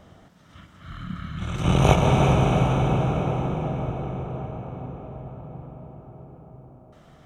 Some monster sound.